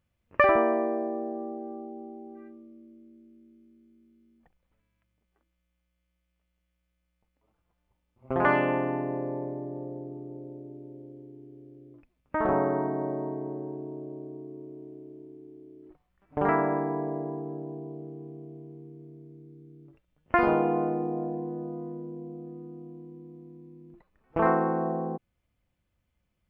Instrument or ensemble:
electric guitar